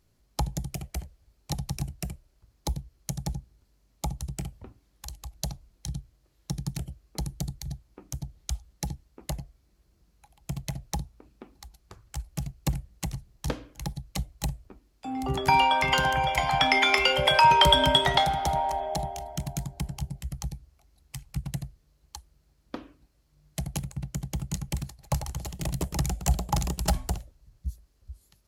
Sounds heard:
keyboard typing, phone ringing